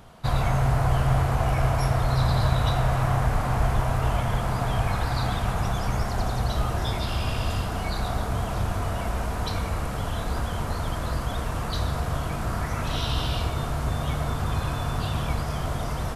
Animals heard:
Hairy Woodpecker, Red-winged Blackbird, Song Sparrow, Warbling Vireo, Yellow Warbler